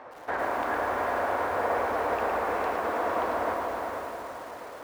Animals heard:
American Crow, Mallard